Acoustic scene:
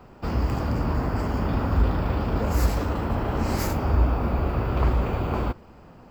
street